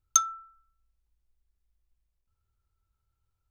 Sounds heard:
marimba and xylophone, mallet percussion, percussion, musical instrument, music